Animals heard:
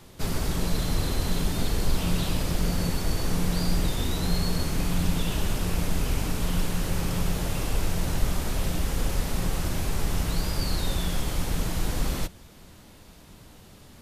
Black-throated Green Warbler, Eastern Wood pewee, Ovenbird, Red-eyed Vireo, Winter Wren